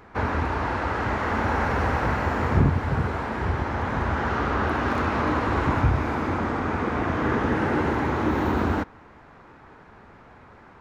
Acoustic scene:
street